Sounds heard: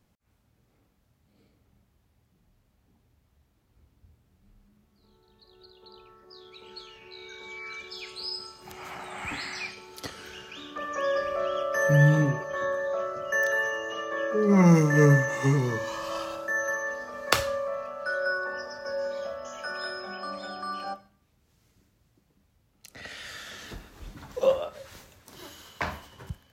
light switch, phone ringing